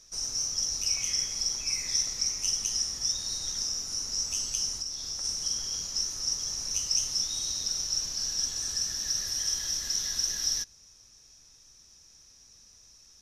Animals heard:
Buff-throated Woodcreeper, Piratic Flycatcher, unidentified bird